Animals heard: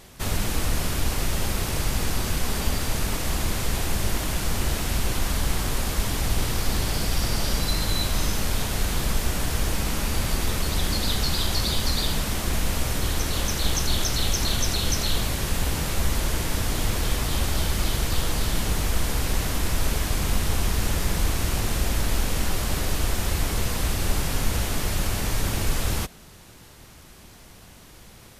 Black-throated Green Warbler, Dark-eyed Junco, Ovenbird